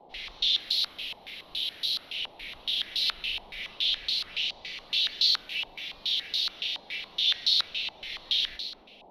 Cicadas and crickets at night near a river in Emei Shan (China)
china, cicada, cricket, crickets, emei, field-recording, insects, nature, night, river, shan, summer